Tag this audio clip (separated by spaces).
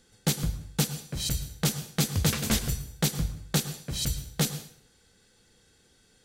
break breakbeat dnb